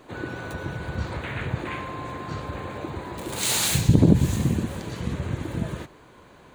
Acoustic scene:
street